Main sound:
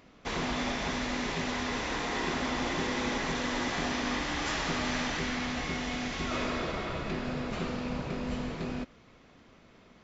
slide rail